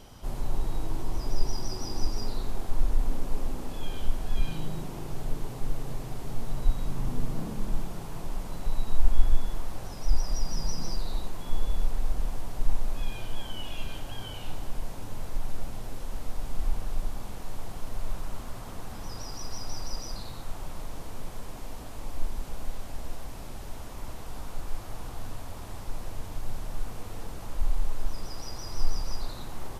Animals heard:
Black-capped Chickadee, Blue Jay, Yellow-rumped Warbler